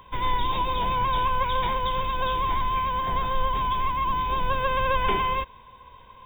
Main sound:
mosquito